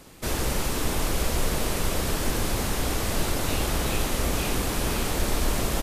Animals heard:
Steller's Jay